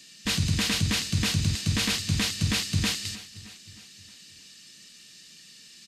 Made in the style of Venetian Snares. Not the best break, as it is my first. It was intended to be glitchy, but it only works in songs that are like Venetian Snares. To tell you the truth, I don't like it that much. Made with VEXST's amen break kit in LMMS.
thanks for listening to this sound, number 67298
140, amen, bass, bpm, break, breakbeat, breakcore, dnb, drum, glitch